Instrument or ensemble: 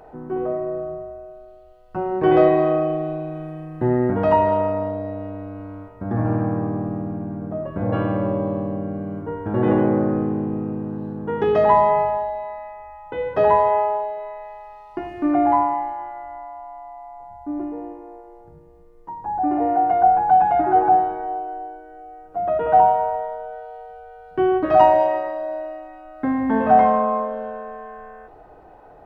solo piano